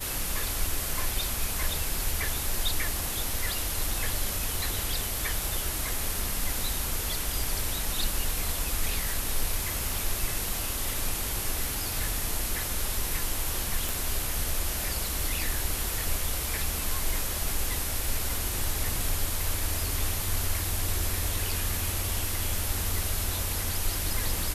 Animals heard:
Erckel's Francolin, Hawaii Amakihi